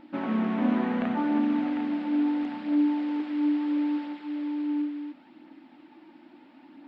A piano with a lot of EQ and a synth with a lot of background vinyl. 80-bpm in 4/4.